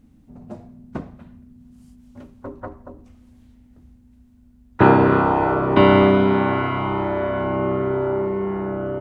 Upright Piano [B] Dark Low Random
Jam, Upright, Piano